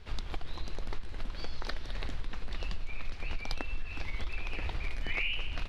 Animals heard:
Hawaii Amakihi, Omao, Red-billed Leiothrix